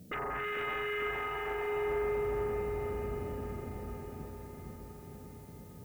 multisample pack of a collection piano toy from the 50's (MICHELSONNE)